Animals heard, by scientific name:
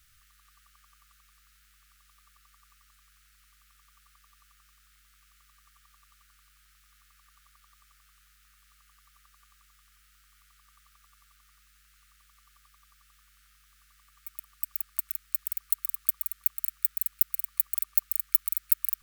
Barbitistes kaltenbachi